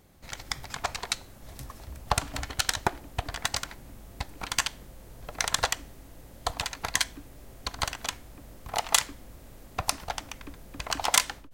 Sounds of pressing buttons on a plastic stationary telephone. Zoom H2 recording, close distance, windshield, low gain.